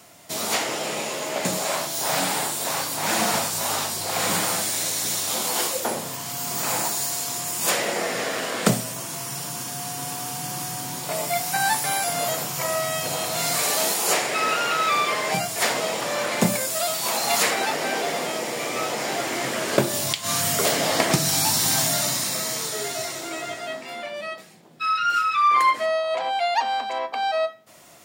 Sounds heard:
vacuum cleaner